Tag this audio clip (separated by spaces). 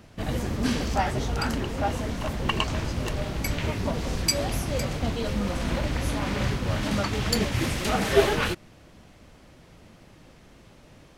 vienna praterallee people field-recording restaurant